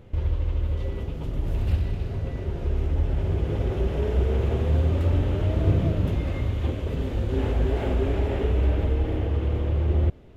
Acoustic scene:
bus